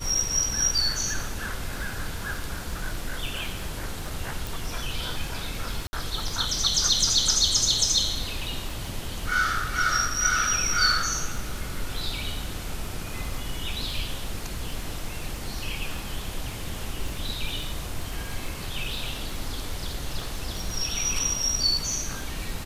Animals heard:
American Crow, Black-throated Green Warbler, Ovenbird, Red-eyed Vireo, Wood Thrush